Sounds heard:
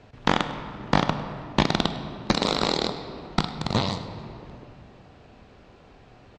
fart